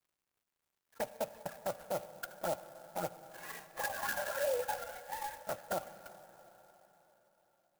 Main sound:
laughter